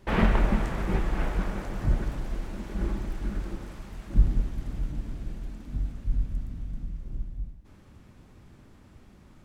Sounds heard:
thunder, thunderstorm